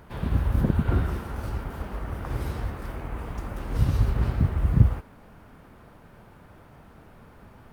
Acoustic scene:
residential area